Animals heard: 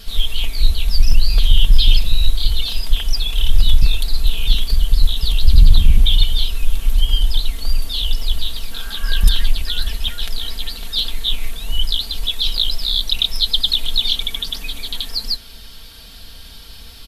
Erckel's Francolin, Eurasian Skylark